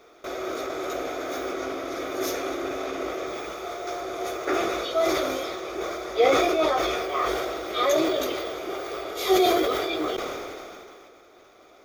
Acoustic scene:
bus